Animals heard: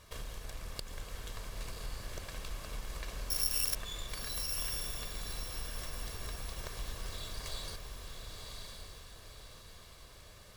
Hermit Thrush, Ovenbird